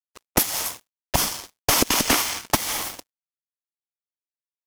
Indy Blow Darts Cue 3
Blow darts being fired at a running man.
blow, dart, film, movie, radio, sfx, sound-effect, tv